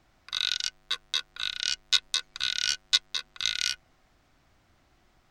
Guirro played by me for a song in the studio.
rhythm, percussion, guirro, latin